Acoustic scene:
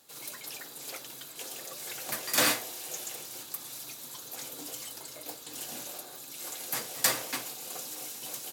kitchen